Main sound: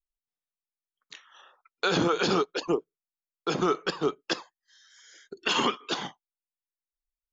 cough